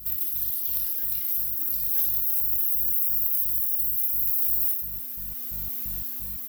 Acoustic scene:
restroom